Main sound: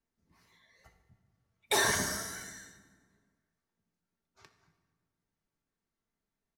cough